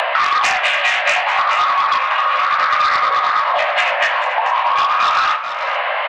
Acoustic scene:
restroom